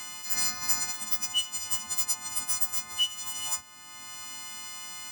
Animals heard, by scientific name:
Platypedia putnami